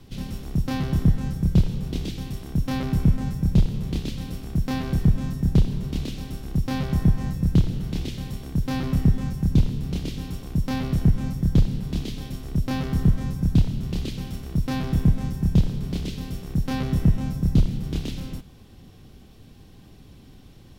cubix beat
Easy beat done with Cubix VST
Loop, CubixVST, Beat, Groove